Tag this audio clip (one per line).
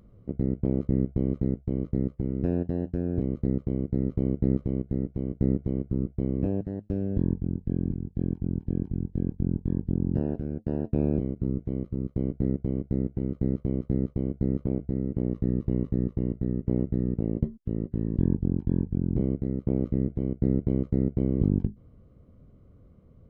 120
Bass
beat
blues
bpm
Chord
Do
HearHear
loop
rythm